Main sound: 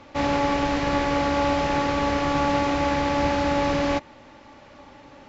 fan